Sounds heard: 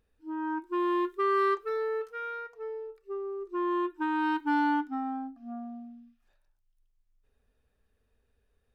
wind instrument and woodwind instrument, musical instrument, music